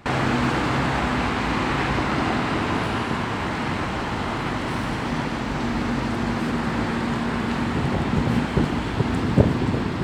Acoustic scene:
street